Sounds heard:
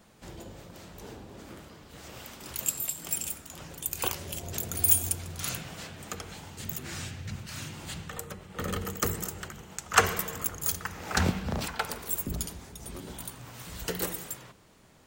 door open close, footsteps, keychain